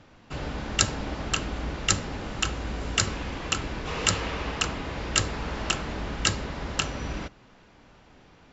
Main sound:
valve